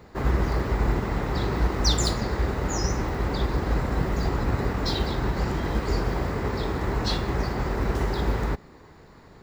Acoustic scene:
park